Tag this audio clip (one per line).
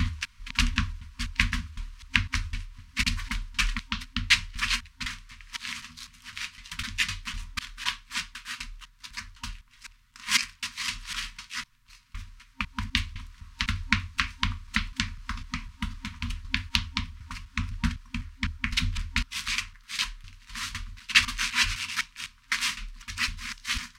feet
foot
footsteps
gravel
outside
shoe
shuffle
steps
street
walk
walking